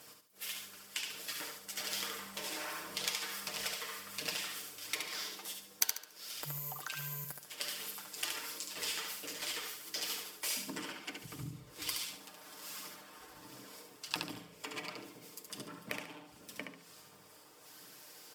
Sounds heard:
footsteps, light switch, phone ringing, window open close